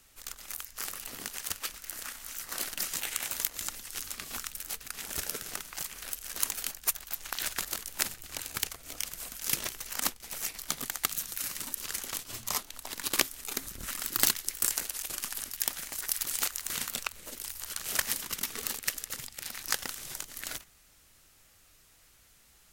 Aluminum Foil Crinkle
Ambient scrunching of aluminum foil. Stereo Tascam DR-05